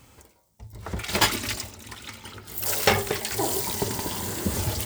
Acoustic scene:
kitchen